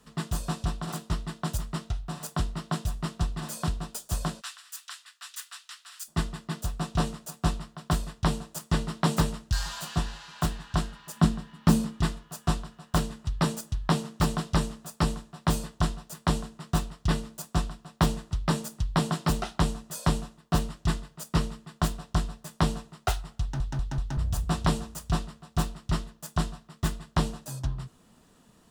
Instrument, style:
drum kit, latin